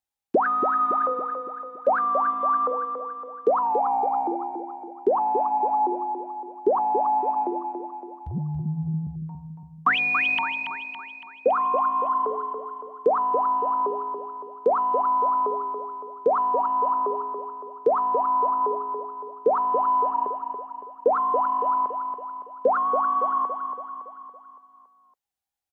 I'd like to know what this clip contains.
SciFi Retro Oscillators Lab 01
Old oscillators being put to good use! Intentionally dry of any compression, EQ, or effects.
oscillators, scientist, mad, scifi